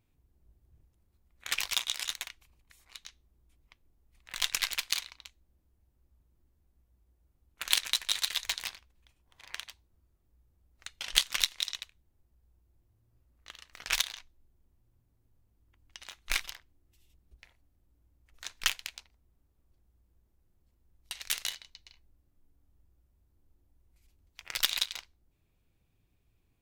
BTLshk(largepills)(T10)
I put several large pills in a small prescription bottle and shook it. There aren't many pills in the bottle so the bottle would sound more empty.
pills, shaking